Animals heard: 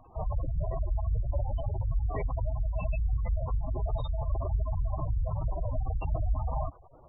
Gray Catbird, Wood Thrush